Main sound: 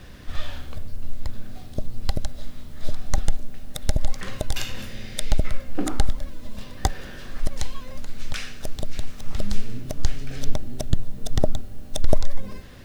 mosquito